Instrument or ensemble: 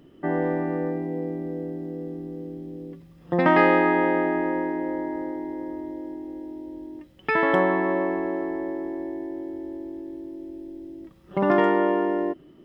electric guitar